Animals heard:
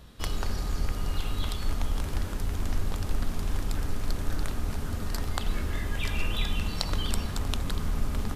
Blue-headed Vireo, Hermit Thrush, Swainson's Thrush